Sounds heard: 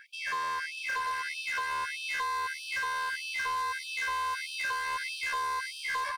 wind instrument and woodwind instrument, musical instrument, music